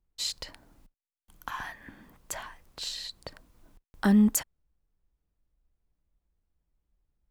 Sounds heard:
female speech and woman speaking, whispering, speech, human voice